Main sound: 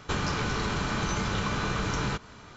pump